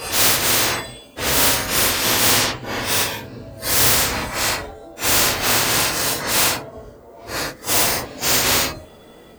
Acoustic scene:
kitchen